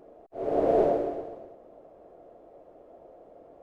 Short noise designed for game responsiveness, lower pitch from SwitchA.